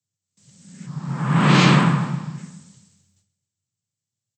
just a sweep